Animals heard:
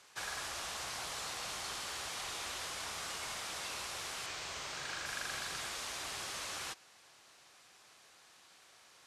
unidentified bird